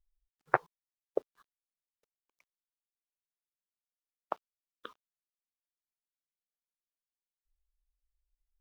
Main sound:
cough